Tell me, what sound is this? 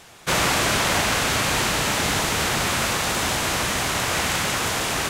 Wind In Woodland
A stereo field-recording of quite a strong wind blowing through a deciduous woodland (ca 20-25 mph).Rode NT4 + Blimp > FEL battery pre amp > Zoom H2 line in.
forest, leaves, woods, woodland, stereo, xy, wind, field-recording, trees, wind-on-trees